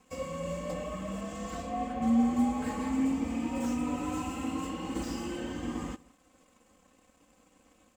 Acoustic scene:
subway